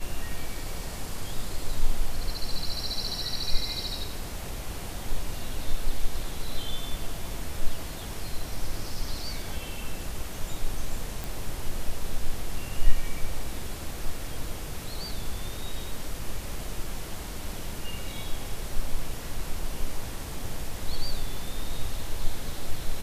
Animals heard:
Black-throated Blue Warbler, Blackburnian Warbler, Eastern Wood pewee, Ovenbird, Pine Warbler, Wood Thrush